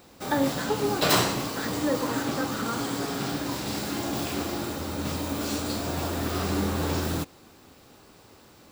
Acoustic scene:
restaurant